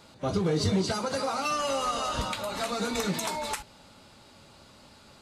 This sound belongs to a sample pack that contains all the sounds I used to make my Vietnam mix. (I'll post more info and a link on the forum.) These sounds were recorded during a trip through Vietnam from south to north in August 2006. All these sounds were recorded with a Sony MX20 voice recorder, so the initial quality was quite low. All sounds were processed afterwards. This was recorded on the most terrible boat trip I have ever been on. The captain is determined to entertain us. Have fun or drown...
announcement, asia, sound-painting, vietnam